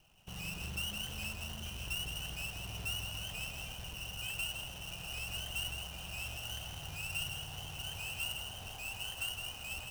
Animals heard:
Swamp Sparrow